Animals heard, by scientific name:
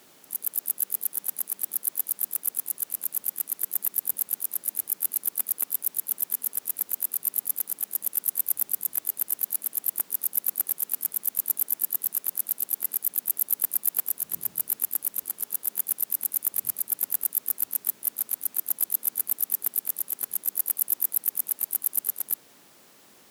Decticus verrucivorus